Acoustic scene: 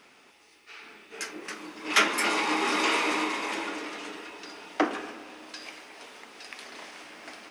elevator